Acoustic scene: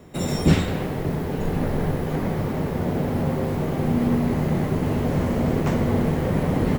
elevator